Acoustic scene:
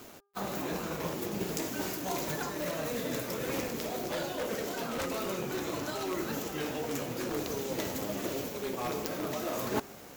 crowded indoor